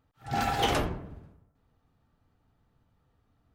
Spaceship Door Open
A spaceship door sound made for a game jam game.
door, heavy, mechanical, metal, open, opening, spaceship